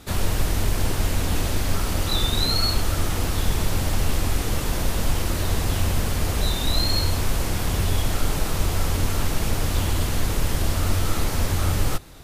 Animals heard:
American Crow, Blue-headed Vireo, Eastern Wood pewee